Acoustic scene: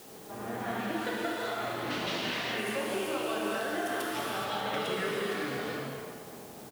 crowded indoor